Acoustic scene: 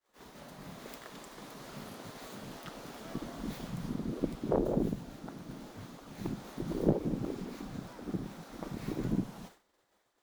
residential area